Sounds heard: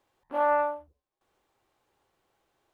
brass instrument, musical instrument, music